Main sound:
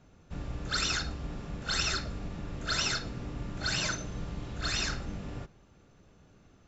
slide rail